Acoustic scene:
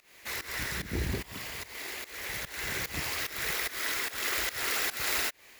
park